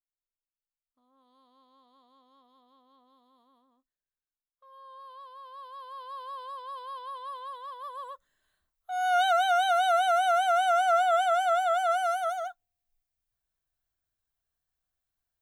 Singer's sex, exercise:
female, long tones